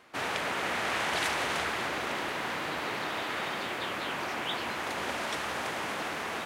Windscape With Foghorn
The title says it all.
scrape, foghorn, wind, request